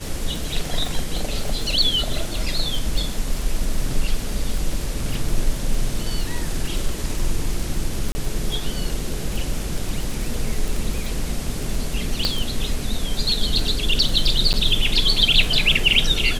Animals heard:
Chinese Hwamei, Hawaii Amakihi, House Finch